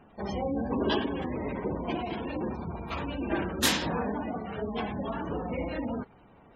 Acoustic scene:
cafe